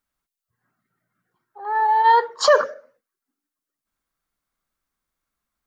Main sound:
sneeze